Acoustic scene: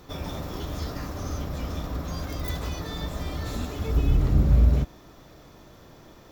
bus